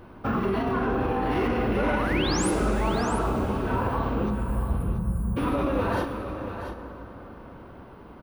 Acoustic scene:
crowded indoor